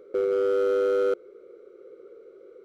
FISCHER ZOE-2016 2017 interphone
I didn’t expected anyone this afternoon, who can it be?
This is an interphone ring.
This audio was produced by merging two different tracks: I first created a tone of 392dB and a second one of 493.88dB in order to have the note G and B. I added the same effects on both of the tracks: first a small reverb effect and then a change of tempo of -61%.
Description selon Schaeffer :
Typologie : N’
Masse : Groupe tonique
Timbre harmonique : agressif, brillant, saturé, bruyant, crispant
Grain : Rugueux
Allure : Pas de vibrato
Dynamique : Abrupte et violente
Profil mélodique : Variation scalaire